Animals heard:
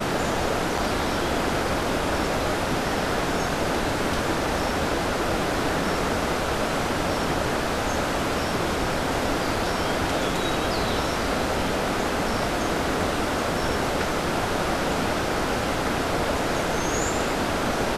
Buff-throated Saltator